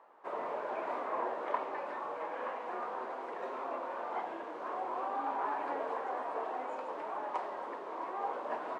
people in a church
This audio was recorded in a church of Texas, before a wedding started. The people might talk in english and spanish at times. Recorded with a ZOOMH4N.
church, people